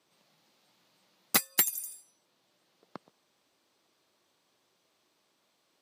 the sound of metal (butterknife, wrench, hammer, screwdriver, whatever you want?)being dropped on a concrete surface. recorded w/ my iphone 4s. enjoy!